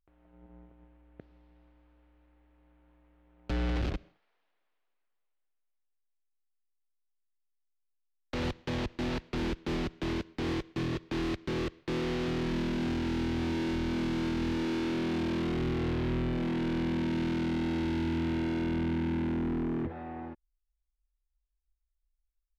The sound of a live guitar, two pickups with one pickup turned off. Rapidly switching between the one that is off and the one that is on. You know you have heard this technique used before on all the 70's rock albums.
Then the pickup switch effect.